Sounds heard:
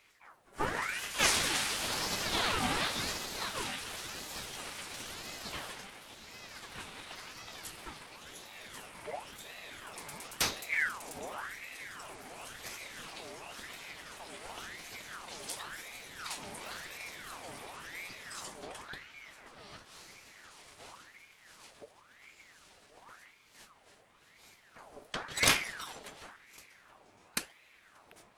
door open close, light switch, running water, toilet flushing